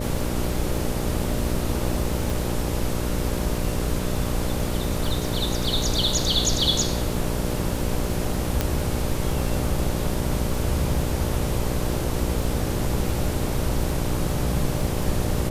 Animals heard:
Ovenbird